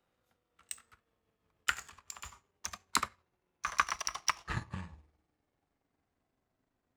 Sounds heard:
keyboard typing